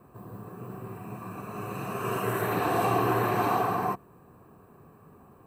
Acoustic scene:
street